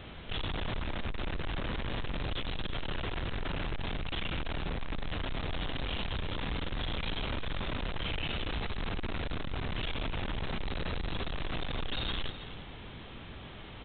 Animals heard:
Eastern Wood pewee, Red-eyed Vireo, Winter Wren